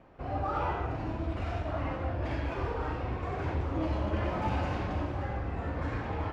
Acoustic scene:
restaurant